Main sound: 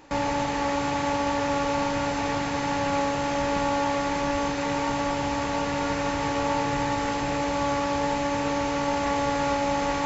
fan